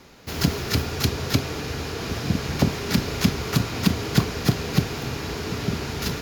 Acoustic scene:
kitchen